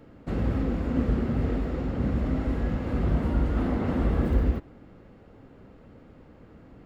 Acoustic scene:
subway